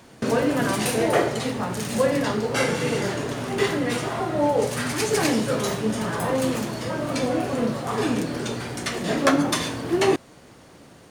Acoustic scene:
restaurant